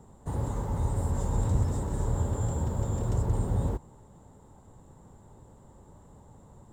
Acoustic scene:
car